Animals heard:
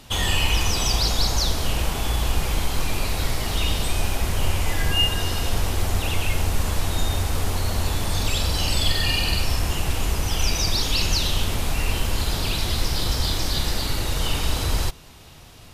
Black-capped Chickadee, Blackburnian Warbler, Chestnut-sided Warbler, Eastern Wood pewee, Ovenbird, Pine Warbler, Rose-breasted Grosbeak, Scarlet Tanager, Wood Thrush